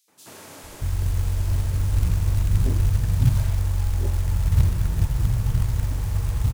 07.08.2011: eighth day of the ethnographic research about truck drivers culture. Kolding in Denmark (in the middle of field). Fruit farm near of the motorway. the swoosh of the grass and wind. Recording made from the truck cab perspective. In the background loading redcurrant.